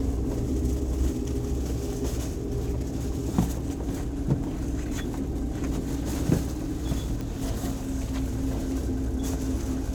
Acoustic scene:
bus